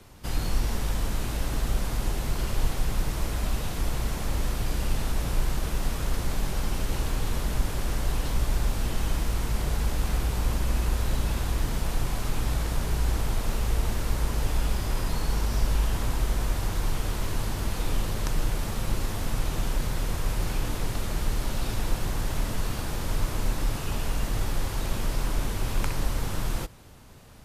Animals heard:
Black-throated Green Warbler, Red-eyed Vireo